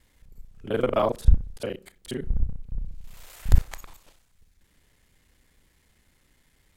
180081 Leather Belt 01
Taking a leather belt out of the loops of a jean.
Belt, Jean, Leather, OWI, Removing, Slapping